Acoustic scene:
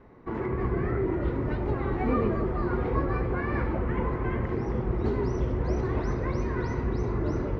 residential area